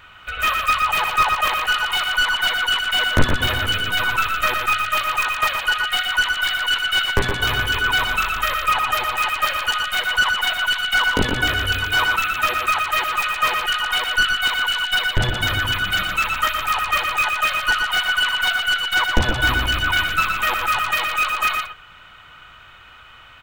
Fool Synth 47
My absolute favorite! It starts with a loose boom followed by spacey and melodic sounds plus rhythmic and random noise in the background.
Made with Ableton Lives Operator plus reverb and beat repeat.
ableton, ableton-live, awesome, live, melodic, noise, operator, rhythmic, software-synthesizer, spacey, synth, synthesizer, synthetic